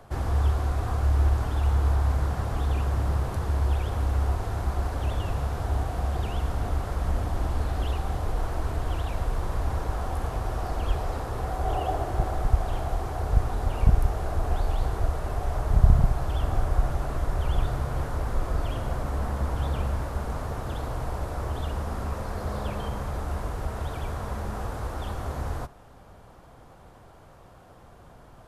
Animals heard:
Red-eyed Vireo